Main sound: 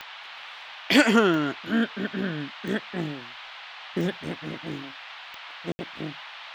throat clearing